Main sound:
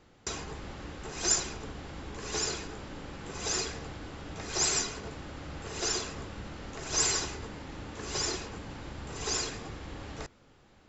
slide rail